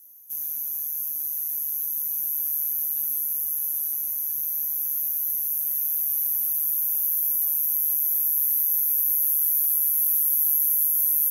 Japan Kashiwa Insects Far and Upclose
In Kashiwa, Chiba, Japan. East of Tokyo. Late October 2016. I noticed some cricket-like sounds. I walked around a field a small forrest to capture several of the insect sounds. At 2/3rd of the recording I got really close to a really intense and high-pitched one.
Recorded with Zoom H2n in MS-stereo.
ambiance, ambience, animals, atmosphere, autumn, chirping, cicada, cicadas, cricket, crickets, dark, evening, fall, fauna, field-recording, high-pitched, insect, insects, Japan, Japanese, Kashiwa, nature, night, village, ville, walk, walking